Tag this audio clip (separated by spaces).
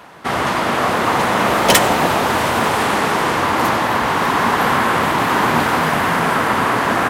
American traffic ambiance background background-sound ambience atmospheric city urban restaurant soundscape street ambient atmo seating field-recording a Inside area from white-noise people atmosphere general-noise fast-food walla atmos